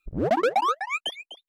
A bubble filtered build